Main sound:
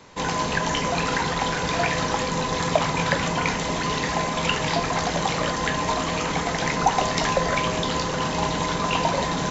pump